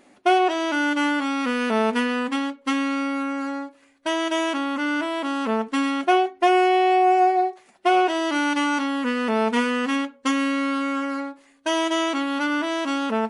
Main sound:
saxophone